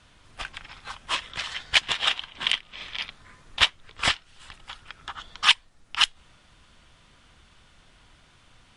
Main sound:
fire